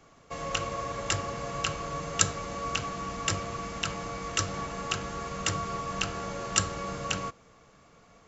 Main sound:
valve